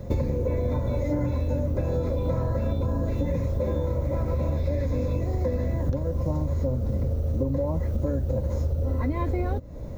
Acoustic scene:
car